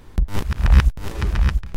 One in a series of weird glitchy percussion sort of sounds and beats torn apart. Weird and messy, just right for something a little extra.